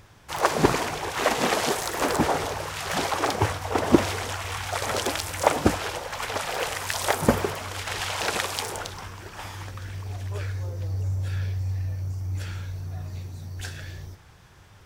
Cannonball off dock, splashing, swimming
Cannonball-style jump off of a wooden dock into water, followed by swimming